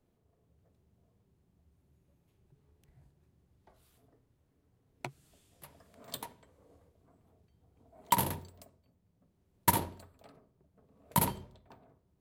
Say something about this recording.
heavy chain 211112-152243
For the 2021 version of Christmas Carol I recorded myself dragging and dropping and rattling a number of heavy chains. During the Marley Scrooge scene I would clip out segments from these recordings for the chain sounds.
carol, dropping